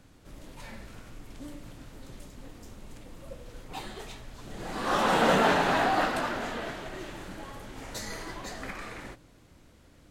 Crowd Laughing
A crowd of 3600 people laughing at a show in the Atlanta Fox Theatre. Recorded from the control booth.
Atlanta, field-recording, crowd, H6, Laughter, 3600, people